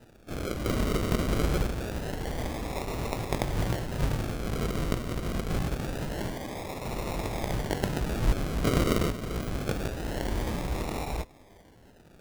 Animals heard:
Wood Thrush